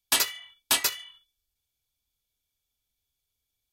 Hit on metal
You hit two metal poles together.